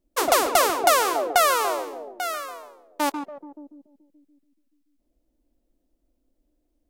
Dub Siren effect. Useful in Dub, Trap, Dubstep, any EDM.